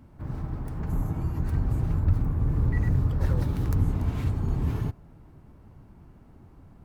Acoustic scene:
car